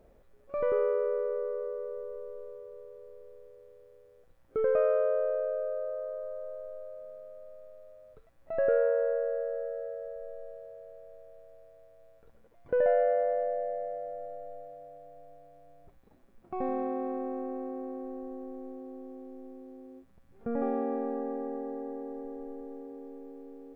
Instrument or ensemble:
electric guitar